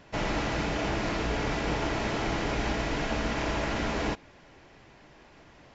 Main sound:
fan